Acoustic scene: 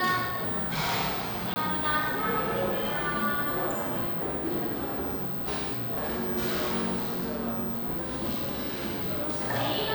cafe